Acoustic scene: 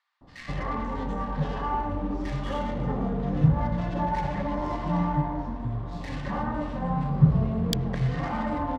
cafe